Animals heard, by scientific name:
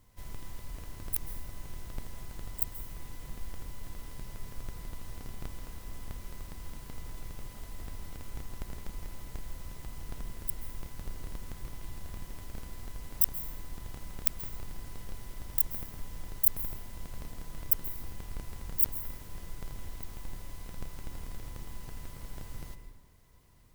Pholidoptera griseoaptera